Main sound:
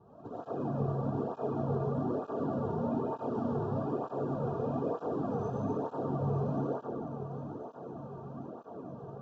fan